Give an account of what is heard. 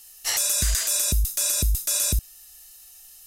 Thank you, enjoy
drum-loop, drums, beats